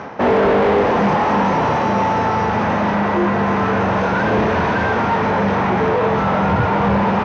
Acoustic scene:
street